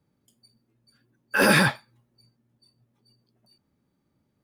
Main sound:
throat clearing